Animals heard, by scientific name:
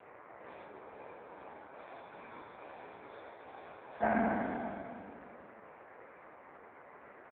Eumodicogryllus bordigalensis